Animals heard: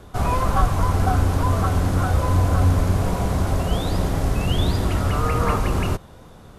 Canada Goose, Northern Cardinal